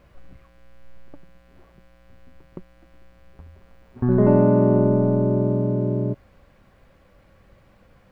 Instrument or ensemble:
electric guitar